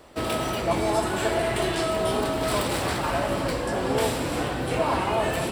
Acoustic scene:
crowded indoor